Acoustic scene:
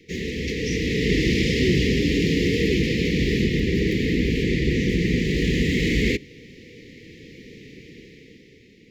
street